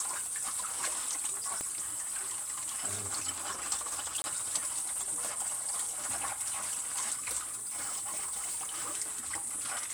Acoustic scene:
kitchen